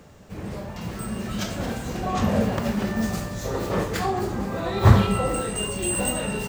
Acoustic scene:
cafe